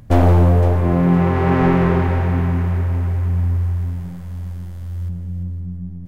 44 ca synth eastern sunrise
drama mystery sunrise
amb, ambiance, ambience, ambient, atmo, atmos, atmosphere, atmospheric, background-sound, city, fi, general-noise, horror, music, sci, sci-fi, score, soundscape, white-noise